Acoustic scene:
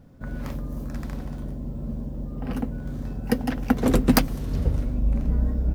car